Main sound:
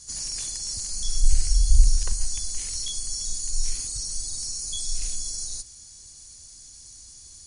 fire